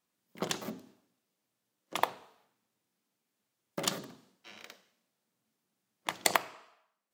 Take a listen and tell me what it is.
Turning my doorknob into the door latch